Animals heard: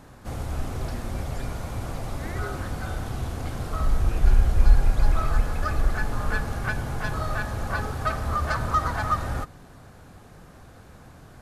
Canada Goose